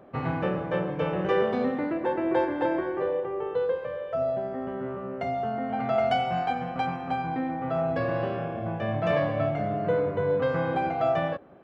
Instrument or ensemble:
solo piano